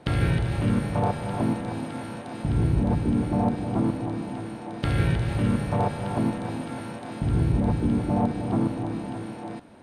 Synth Loop 4
Synth stabs from a sound design session intended for a techno release.
design, electronic, experimental, line, loop, music, oneshot, pack, sample, sound, stab, synth, techno